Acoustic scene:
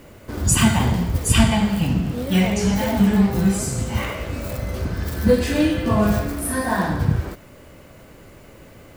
subway station